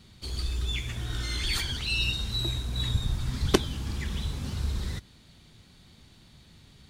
Recorded using an iPhone 3G voice recorder sitting in the center of the plaza at La Cruz de Huanacaxtle in Nayarit Mexico. Tropical birds in a tree to the left, a person to the right fiddles with their bag, then near the end a single small car drives around the block. About 1 minute in duration.